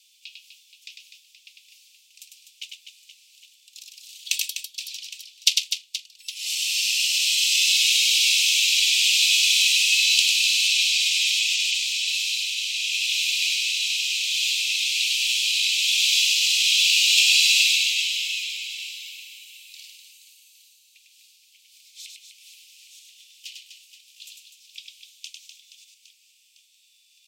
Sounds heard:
footsteps, vacuum cleaner